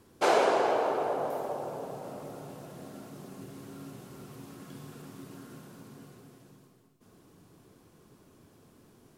relaxing in the steam room, stumbled across greatness. recorded on iphone.